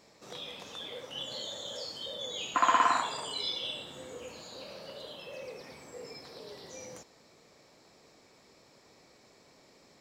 This is a great spotted woodpecker (Dendrocopos major) drumming. It was recorded on the morning of 13th May 2018 in a country park in Essex, UK. The area is mainly comprised of small trees and bushes, though the woodpecker was in an area of larger trees and adjacent to a road and housing estate. Recorded with a Zoom H5 and Sennheiser K6/ME66. There has been some editing to cut unwanted noise, though not through noise reduction. This was carried out with Audacity.
birds, drumming, great-spotted-woodpecker, nature, woodland, woodpecker